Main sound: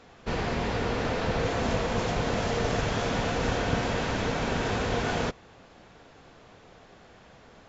fan